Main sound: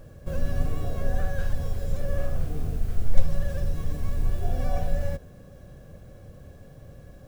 mosquito